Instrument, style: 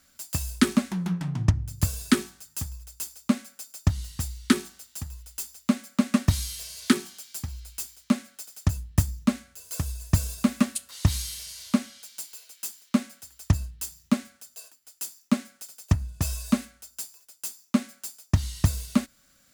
drum kit, rock